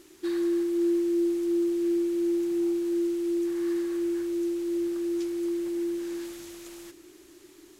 br Gong0 all
funny sounding gong from India.